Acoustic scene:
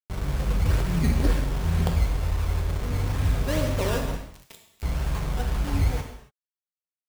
car